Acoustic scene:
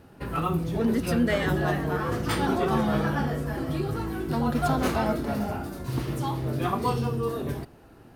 crowded indoor